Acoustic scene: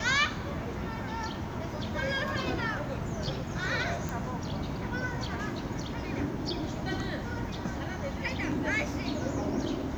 park